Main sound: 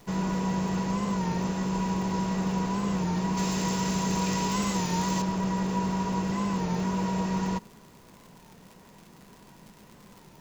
pump